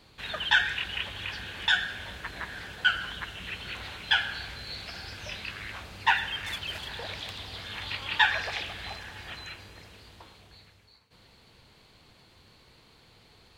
Nokikana / Coots calling on a lake in the spring, some waterbirds, wings, water sounds, small birds in the bg (Fulica altra)
Nokikanat ääntelevät järvellä, kevät, toinen vastaa lopussa, vesilintuja, siivet, veden ääniä. Taustalla pikkulintuja. (Fulica altra).
Paikka/Place: Suomi / Finland / Lohja, Lohjansaari, Maila
Aika/Date: 21.05.2000
Water, Luonto